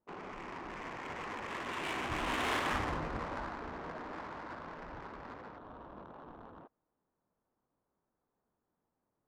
0403181100 due camion e un trolley
18 mar 2004 11:00 - Walking in via del proconsolo (street in the centre of Florence, Italy).